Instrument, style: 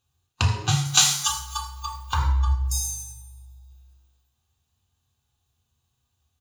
drum kit, soul